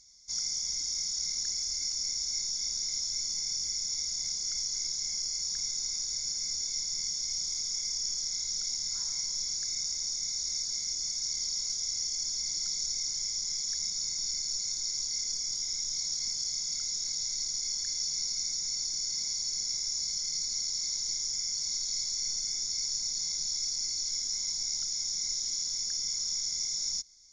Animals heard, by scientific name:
Boana albopunctata